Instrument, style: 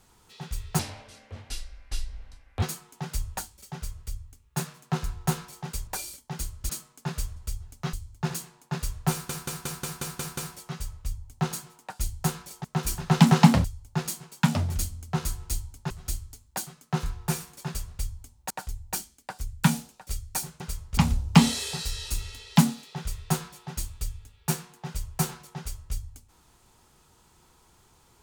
drum kit, middleeastern